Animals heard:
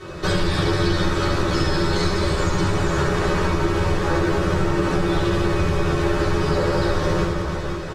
Black-throated Blue Warbler, Blackburnian Warbler, Blue-headed Vireo, Red Squirrel